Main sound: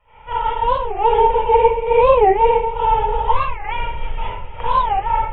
mosquito